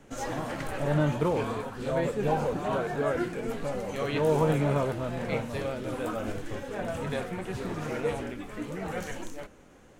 Ambience schoolcinema
Ambiance in the cinema at our school.
school, people, cinema